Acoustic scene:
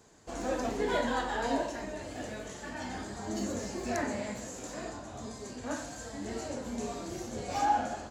crowded indoor